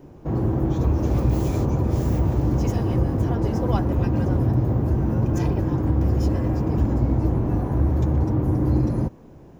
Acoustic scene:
car